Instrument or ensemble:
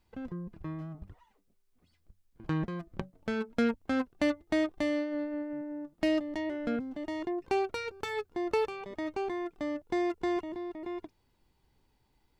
acoustic guitar